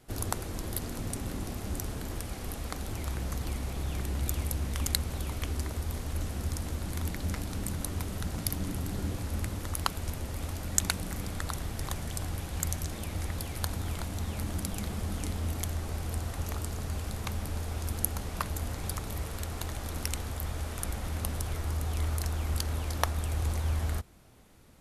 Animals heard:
Northern Cardinal